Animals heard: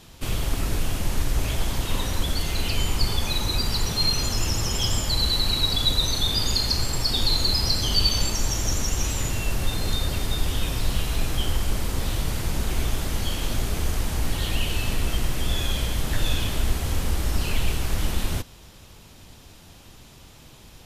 Blue Jay, Hermit Thrush, Red-eyed Vireo, Winter Wren